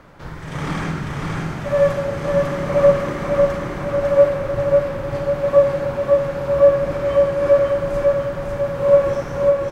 An unseen neighborhood dog barking from a balcony of a high-rise apartment building 100 meters away. Echo caused by a labyrinth of tile-covered buildings.